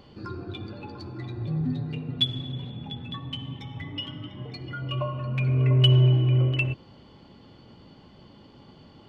various reaktor tone generators, FM generators, filters, until it all folds to this... whatever it is.
synth, blieb, artificial, digital, space, athmosphere, reaktor